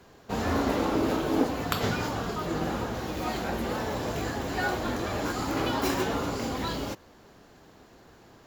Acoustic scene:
restaurant